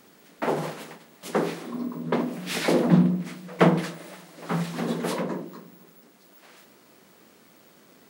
Walking on Metal Floor
Walking in Elevator